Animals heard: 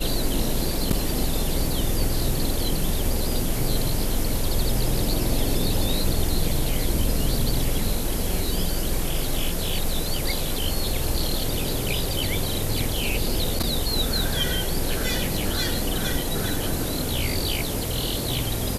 Erckel's Francolin, Eurasian Skylark